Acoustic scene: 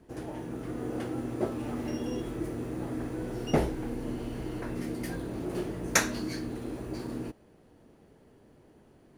cafe